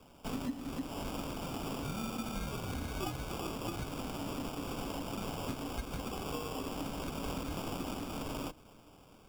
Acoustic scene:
park